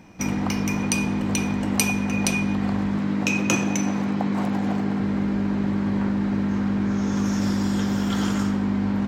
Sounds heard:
coffee machine, cutlery dishes, microwave